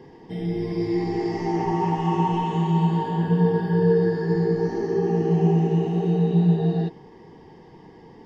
Some creepy ambience, recorded vocal by me, processed.